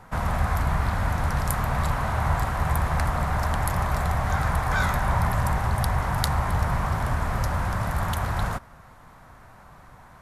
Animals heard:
American Crow